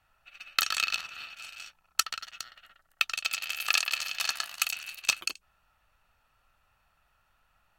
Glass mancala pieces being dropped into a wooden board.
mancala, wood, clatter, glass, game